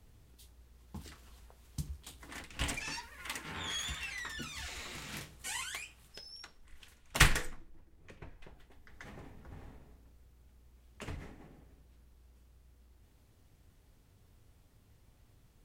A great recording of someone leaving a house. You can clearly hear the storm door as well as the main door.